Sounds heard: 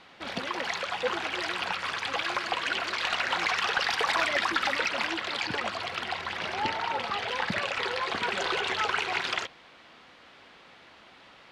stream, water